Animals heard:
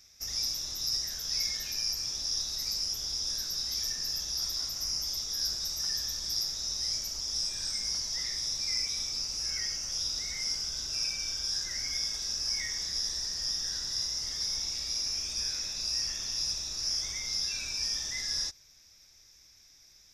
Cinnamon-rumped Foliage-gleaner, Dusky-throated Antshrike, Hauxwell's Thrush, Piratic Flycatcher, White-bellied Tody-Tyrant, unidentified bird